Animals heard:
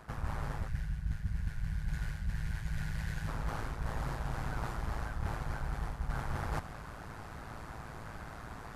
American Crow